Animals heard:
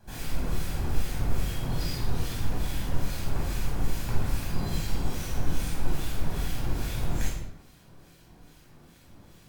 American Robin, Black-throated Green Warbler, Hermit Thrush